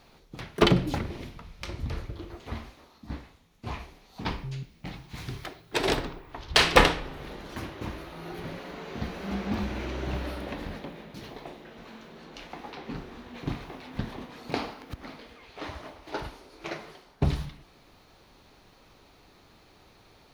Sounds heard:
door open close, footsteps, phone ringing, window open close